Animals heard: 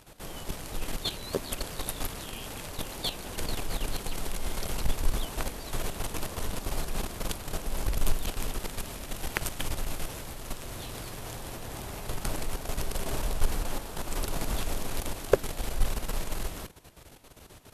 Eurasian Skylark